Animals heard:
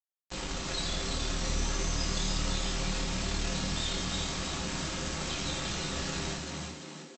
Black-throated Green Warbler, Blue-headed Vireo, Ovenbird